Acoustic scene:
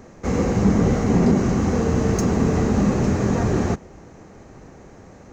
subway